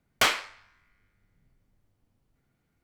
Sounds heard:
clapping, hands